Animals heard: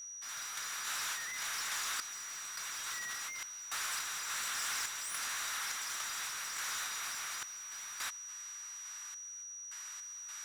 Black-capped Tanager, Yellow-backed Oriole